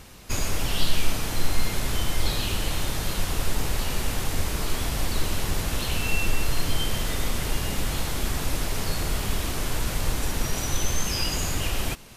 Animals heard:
Black-throated Green Warbler, Hermit Thrush, Red-eyed Vireo, Scarlet Tanager